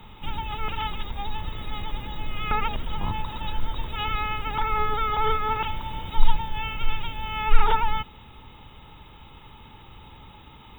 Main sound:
mosquito